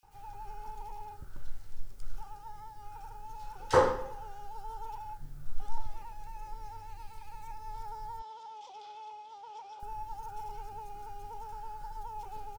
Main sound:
mosquito